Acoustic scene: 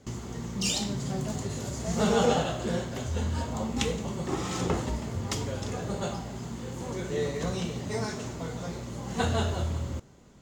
cafe